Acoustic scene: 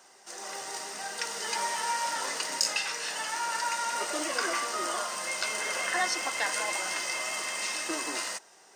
restaurant